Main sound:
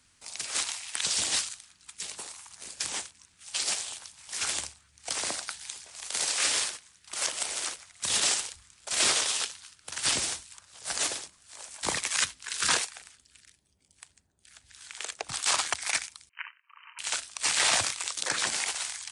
footsteps